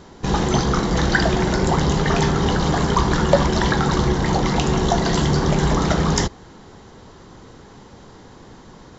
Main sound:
pump